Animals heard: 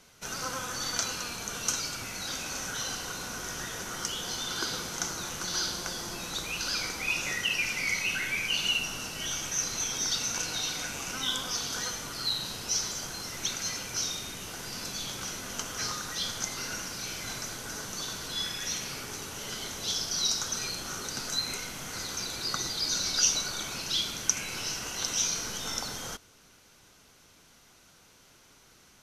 Apapane, Hawaii Akepa, Hawaii Creeper, Iiwi, Red-billed Leiothrix